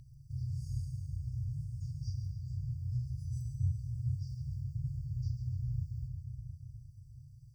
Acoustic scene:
subway